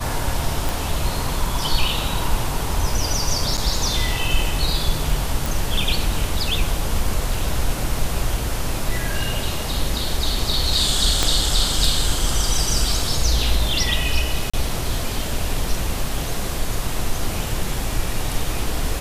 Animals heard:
Chestnut-sided Warbler, Eastern Wood pewee, Ovenbird, Red Squirrel, Red-eyed Vireo, Wood Thrush